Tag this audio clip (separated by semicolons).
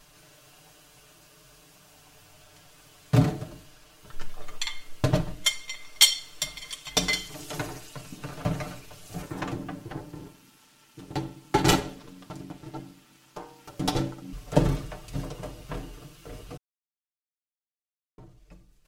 water; up; rinse; washing; dishes; wash; off